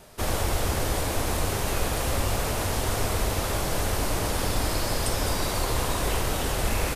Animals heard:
Orange-crowned Warbler